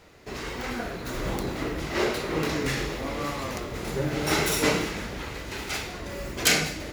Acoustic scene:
restaurant